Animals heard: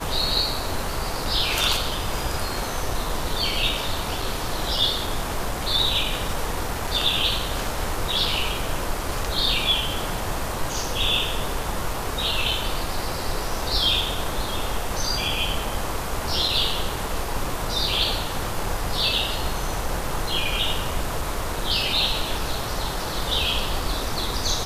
Black-throated Blue Warbler, Black-throated Green Warbler, Ovenbird, Red-eyed Vireo